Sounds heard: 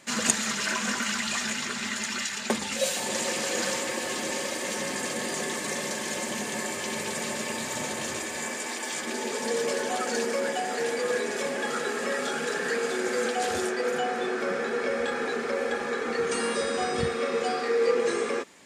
phone ringing, running water, toilet flushing